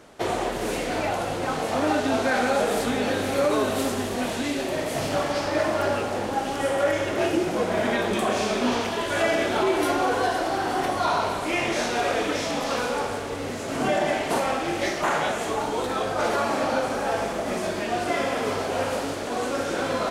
Portugese Fish Market
Busy market in a town in Portugal. Atmospheric background for film or audio projects.